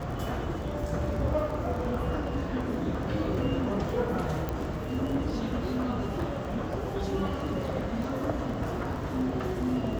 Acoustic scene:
crowded indoor